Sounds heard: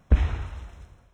boom, explosion